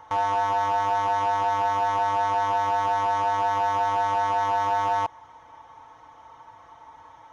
a static didg like sound also a filtered version of my bottle sound